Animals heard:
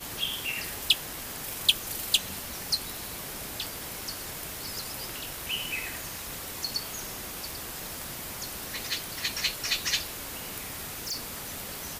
Brown Babbler, Scarlet-chested Sunbird, Slate-colored Boubou